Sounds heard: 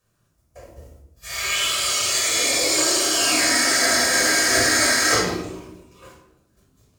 running water